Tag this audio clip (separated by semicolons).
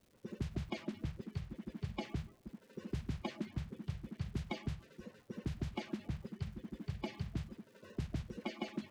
drum-loop; drums; groovy